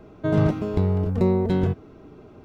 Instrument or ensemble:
acoustic guitar